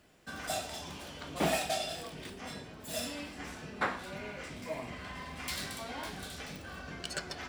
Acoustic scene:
restaurant